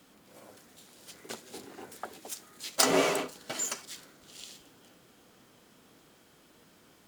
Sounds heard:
car, motor vehicle (road), vehicle